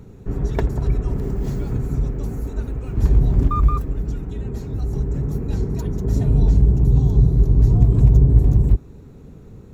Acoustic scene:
car